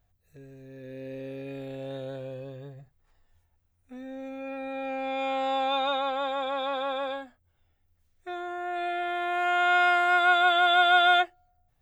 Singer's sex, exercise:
male, long tones